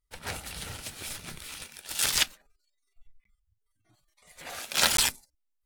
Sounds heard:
tearing